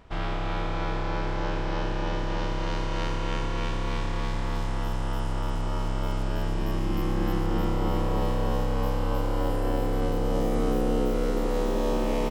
Time Nightmares - 08
Time dilation dilated into concave ambient drone washes.
abstract, ambiance, ambience, ambient, atmosphere, atonal, dark, deep, digital, distorted, drone, effect, future, fx, horror, industrial, nightmare, pulsating, pulsing, sci-fi, sfx, sound, sound-design, sound-effect, soundeffect, space, spacey, stretch, synth, time